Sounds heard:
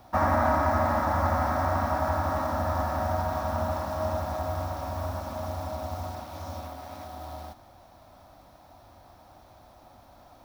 gong, percussion, musical instrument, music